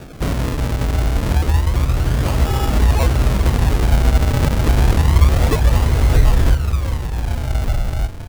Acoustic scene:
bus